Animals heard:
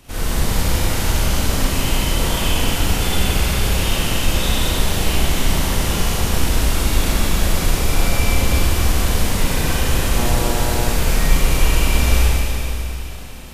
Scarlet Tanager, Tufted Titmouse, Wood Thrush